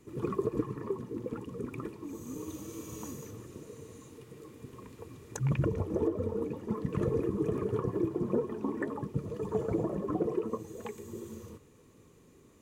Underwater scuba diver
An audio channel extracted from GoPro footage of a scuba diver exploring underwater.